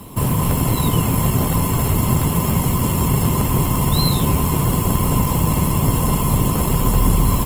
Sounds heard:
fire